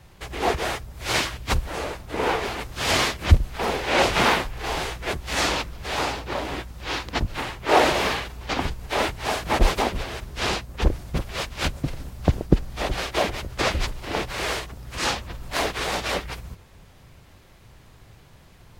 shuffling in tennis shoes on carpet
Two people working quietly on carpet while wearing tennis shoes.